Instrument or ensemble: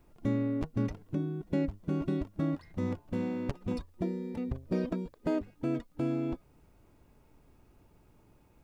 acoustic guitar